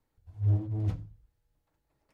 Wooden Door Open Opening